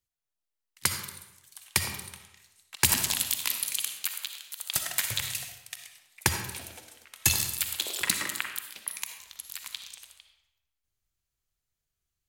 mgreel - found sounds seagulls wooden chair water and fire ice tray chipping ice mgreel
A collection of found sounds spliced and ready for the Morphagene module.
1. Seagulls
2. Squeaky Rocking Chair
3.. Putting out a fire with water
4. Twisting a plastic tray full of frozen ice
5. Chipping an Ice block with a mallet and icepick